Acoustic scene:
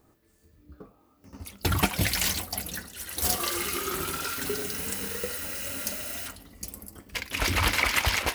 kitchen